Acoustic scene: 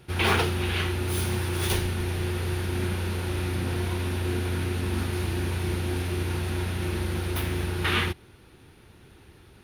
restroom